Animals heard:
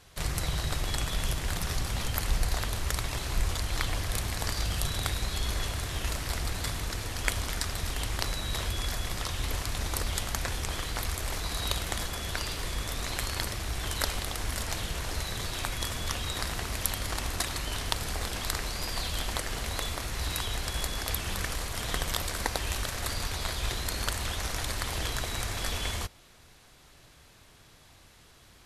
Black-capped Chickadee, Eastern Wood-Pewee, Red-eyed Vireo